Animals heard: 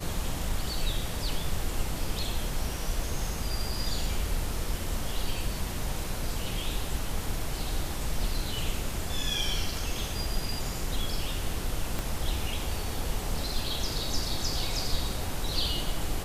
Black-throated Green Warbler, Blue Jay, Blue-headed Vireo, Ovenbird, Red-eyed Vireo